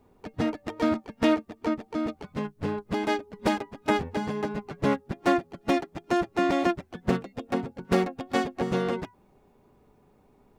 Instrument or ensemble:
acoustic guitar